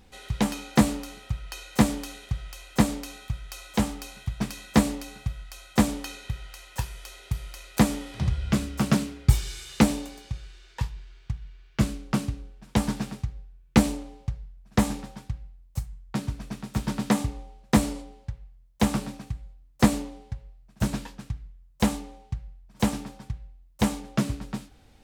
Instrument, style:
drum kit, dance